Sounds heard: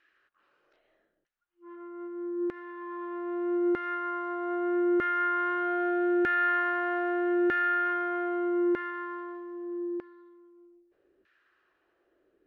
wind instrument and woodwind instrument, musical instrument, music